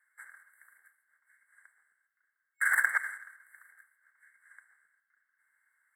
A dinosaur falls to the ground. Heavy impact. Made with dufflebag, laundry bag, leather couch cushions and a plastic bag.
Second impact has a slightly different EQ
impact, floor, giant, drop, creature, ground, heavy, dinosaur, monster, falling, thud, fall